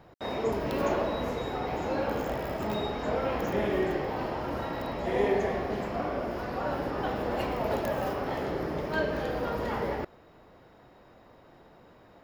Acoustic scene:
subway station